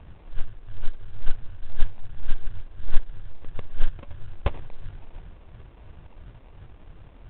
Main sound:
mosquito